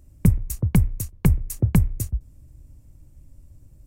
120 bpm loop